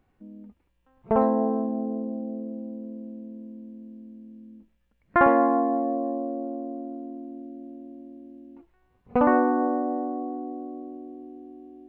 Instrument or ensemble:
electric guitar